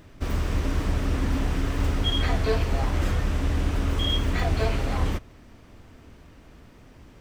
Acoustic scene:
bus